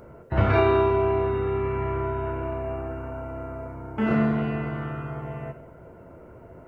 Piano, "Window Piano" - 135bpm
Piano track from the unreleased song "Window Piano".
135bpm
OST, movie, Window, Feelings, Sample, soundtrack, music, atmosphere, Moody, Sad, Piano, Somber